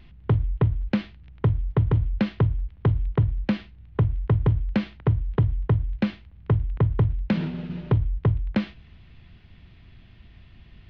Boom Bap Hiphop Kick Snare Loop 95 BPM
Drum, pack, school, Hiphop, Lofi, Beat, loops, music, sample, Snare, Boom, rap, Loop, old, 95, samples, BPM, Kick, Bap